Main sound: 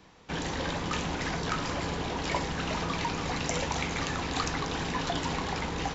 pump